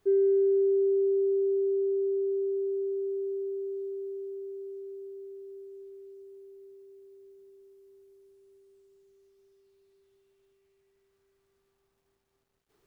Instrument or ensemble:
vibraphone